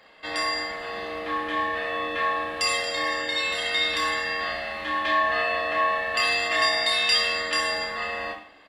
Church bells chime. St. Nicholas Cossack Cathedral in Omsk.
See also in the package
Duration: 7:01
Recorded: 11-02-2013.
Recorder: Tascam DR-40
church-bell, ring, ringing, cathedral